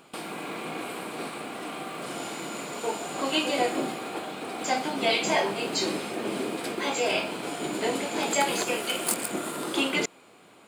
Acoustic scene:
subway